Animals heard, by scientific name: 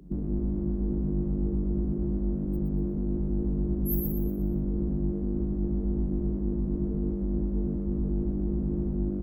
Pholidoptera macedonica